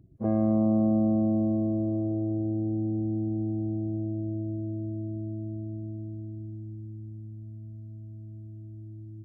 Recording of an open A-string of a Fender Stratocaster. Processed to remove noise.
a-string, clean, electric-guitar, fender-stratocaster, guitar